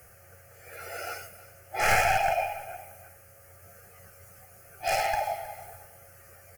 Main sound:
sigh